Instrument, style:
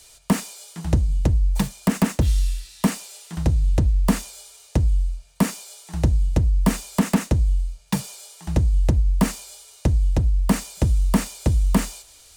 drum kit, rock